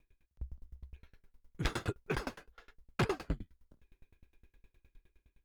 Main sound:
cough